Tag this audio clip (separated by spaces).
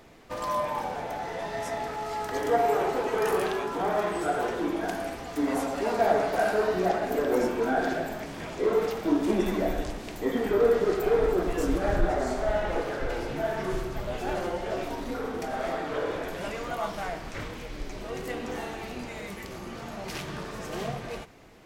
cars cuba havana old people street